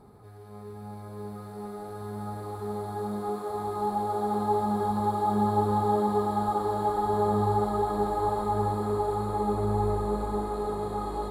An ethereal sound made by processing a acoustic & synthetic sounds.